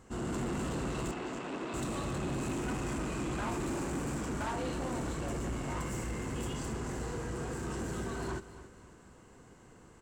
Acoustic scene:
subway